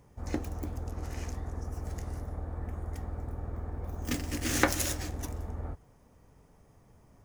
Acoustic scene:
kitchen